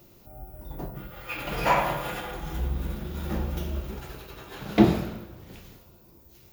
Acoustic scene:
elevator